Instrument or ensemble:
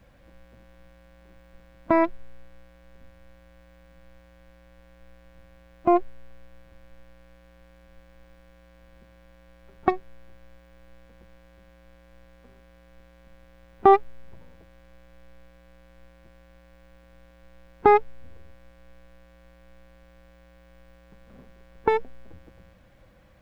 electric guitar